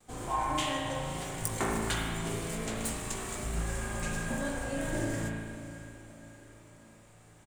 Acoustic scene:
subway